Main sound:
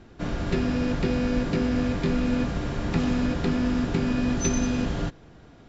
slide rail